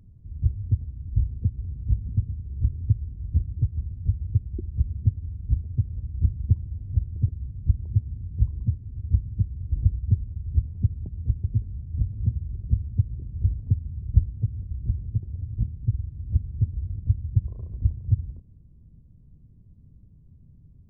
One min of human heartbeat. Just playing around with a stethoscope connected to a couple of EM-172 microphones. Still a little work to do to get the sound that I am looking for but for now here is 60 seconds of life.
beat, Beating, Blood, cardiac, Heart, heart-beat, pulse, pumping, rhythm